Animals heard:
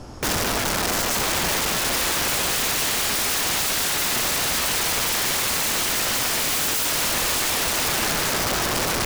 Black-capped Chickadee, Gray Catbird